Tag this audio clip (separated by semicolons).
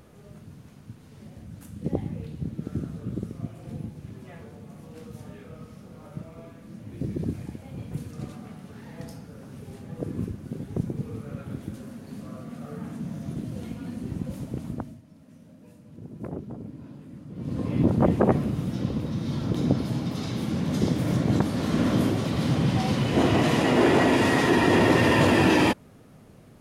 door; elevator; metro; station